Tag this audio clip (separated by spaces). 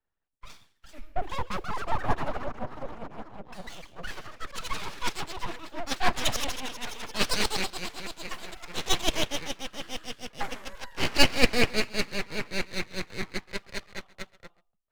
macbeth evil-laugh wicked shakespeare witch cackle voice